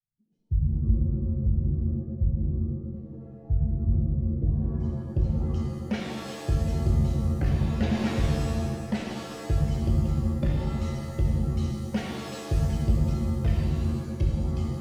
Created on Ableton.
Used NI Studio Drummer Garage Kit w/custom effect rack to give it a gritty, tape-y sound.
Do with it as you please.
drum-loop, amen-break, hip-hop, 80-bpm, lo-fi, drums, loop